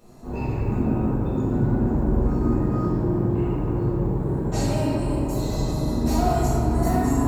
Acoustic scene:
car